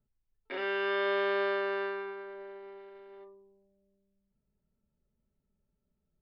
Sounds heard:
bowed string instrument, musical instrument, music